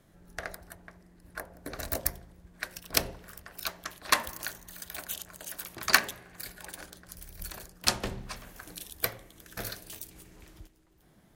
El sonido de la apertura de una puerta desde que se sacan las llaves del bolsillo
The sound of the Openning of the door with the keys.
Recorded with Zoom H1